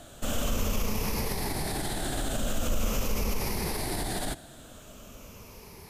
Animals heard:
Purple Finch